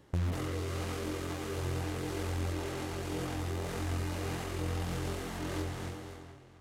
SemiQ leads 8.
This sound belongs to a mini pack sounds could be used for rave or nuerofunk genres
deep, delay, effect, experimental, fx, pad, sci-fi, sfx, sound, sound-design, sound-effect, soundeffect, soundscape